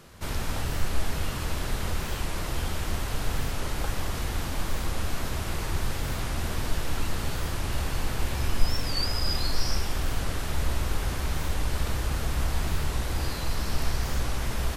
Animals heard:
Black-throated Blue Warbler, Black-throated Green Warbler